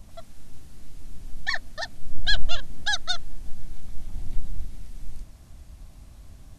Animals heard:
Hawaiian Petrel